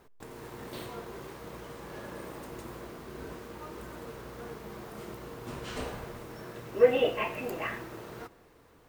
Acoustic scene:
elevator